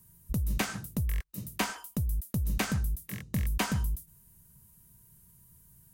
2 measures 120bpm 4/4